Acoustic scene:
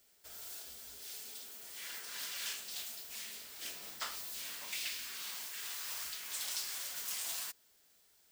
restroom